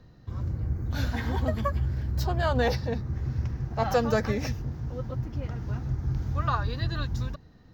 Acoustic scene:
car